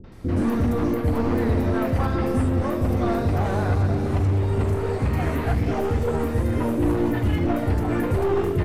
130615-caminhar mouraria santos populares lisboa
walking in mouraria during santos populares
mouraria, portugal, lisboa